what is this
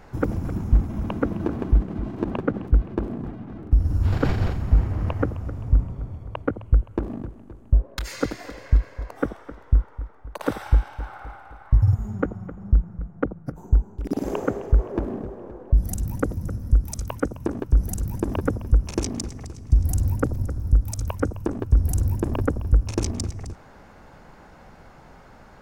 This is just the rhythmic part of this sound:
provided here separately in case anyone wants to use it or process it further.
All sounds heard on this loop are processed versions of these sounds:
The loop was assembled from 2 different smaller loops and processed further with a combination of filtered delays, granular processing and reverb.